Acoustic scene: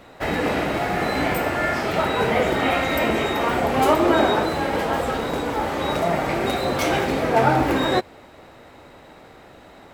subway station